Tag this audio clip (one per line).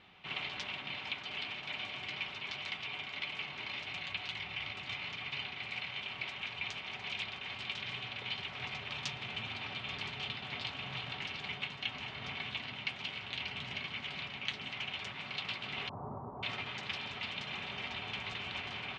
field-recording
lightning
nature
rain
rainstorm
storm
Summer
thunder
thunderstorm
weather